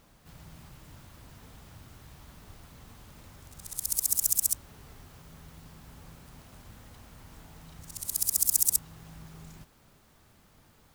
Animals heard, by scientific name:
Chrysochraon dispar